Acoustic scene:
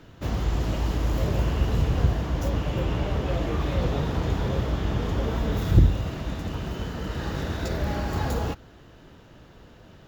residential area